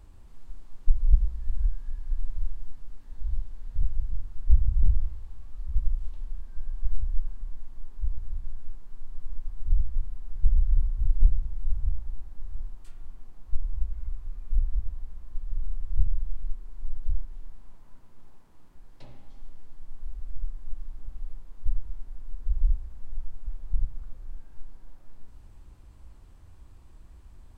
The Great Outdoors of Kortepohja
I spend much of my time in the lovely Kortepohja. At times I enjoy sitting on a bench and just listening to the sounds of silence, nature, and the wonderful residents of the area.
voices, field-recording, birds